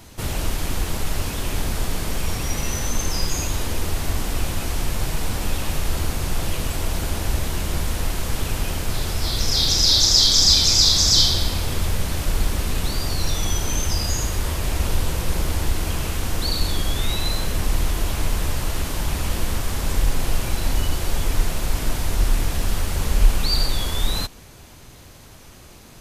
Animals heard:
Black-throated Green Warbler, Eastern Wood pewee, Hermit Thrush, Ovenbird, Red-eyed Vireo